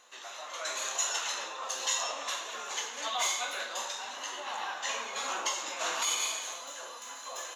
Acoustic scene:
restaurant